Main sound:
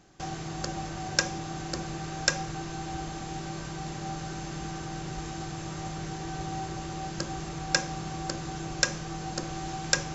valve